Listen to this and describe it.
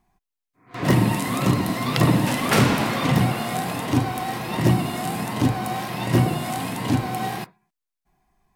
MITSUBISHI IMIEV electric car FRONT WIPERS ext
electric car FRONT WIPERS
WIPERS, FRONT